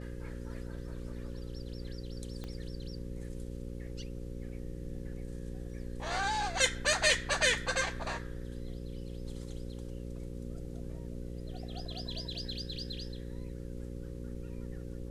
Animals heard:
Erckel's Francolin, Hawaii Amakihi